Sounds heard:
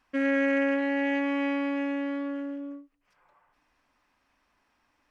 wind instrument and woodwind instrument, musical instrument, music